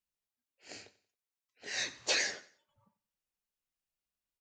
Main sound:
sneeze